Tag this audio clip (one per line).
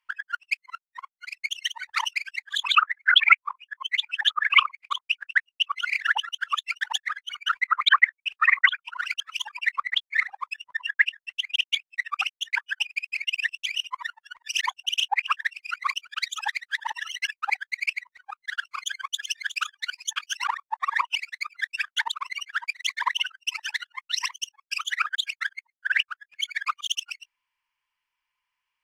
soundscape
reaktor
experimental
ambient
space
drone